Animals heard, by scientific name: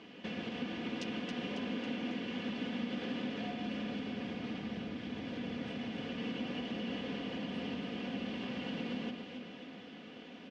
Leptophyes punctatissima